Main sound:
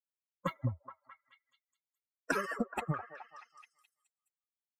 cough